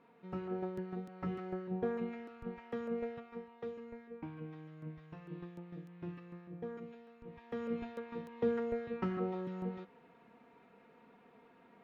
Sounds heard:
piano, keyboard (musical), musical instrument, music